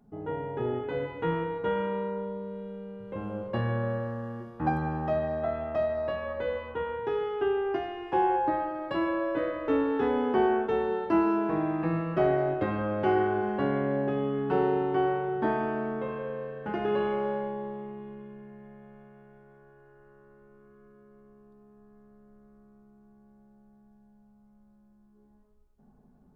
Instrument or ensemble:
solo piano